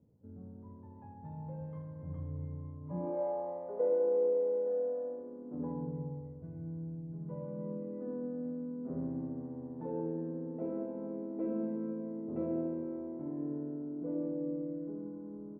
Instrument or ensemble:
solo piano